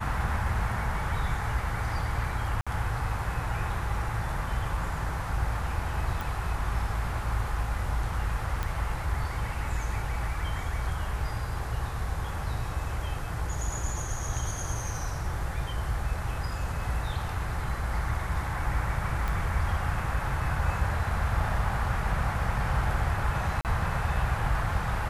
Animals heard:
Downy Woodpecker, Northern Cardinal, unidentified bird